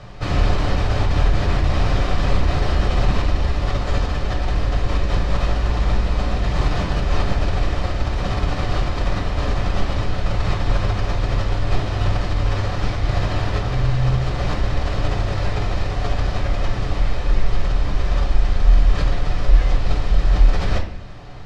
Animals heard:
White-breasted Nuthatch